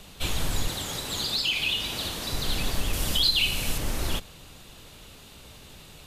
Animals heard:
Black-and-white Warbler, Ovenbird, Red-eyed Vireo